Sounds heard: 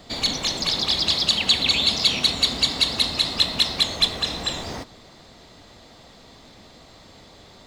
bird vocalization and bird call and bird song, bird, wild animals, animal